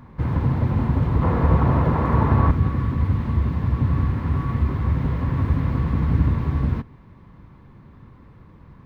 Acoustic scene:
car